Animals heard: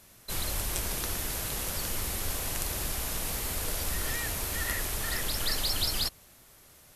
Erckel's Francolin, Hawaii Amakihi